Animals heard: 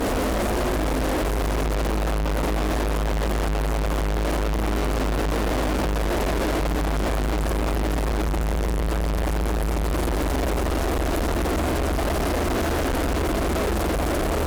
Downy Woodpecker